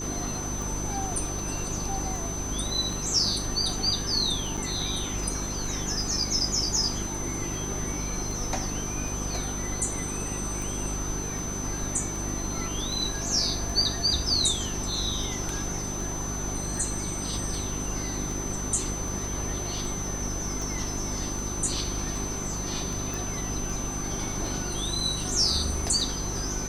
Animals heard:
Bronze-winged Parrot, Rufous-collared Sparrow, Slate-throated Redstart, Yellow-faced Grassquit